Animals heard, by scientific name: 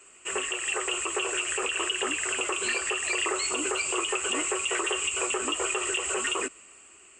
Boana bischoffi, Boana faber, Dendropsophus minutus, Leptodactylus latrans, Sphaenorhynchus surdus